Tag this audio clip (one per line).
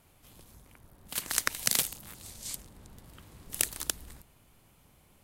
bones
cold
cracking
ice
slush
water